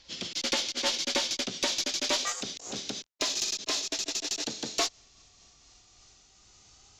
- REC 190bpm 2020-08-23 02.25.15
beats, amen, loops